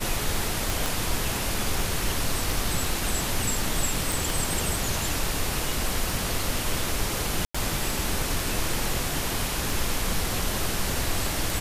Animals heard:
American Robin, Golden-crowned Kinglet